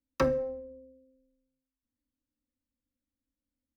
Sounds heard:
bowed string instrument, musical instrument, music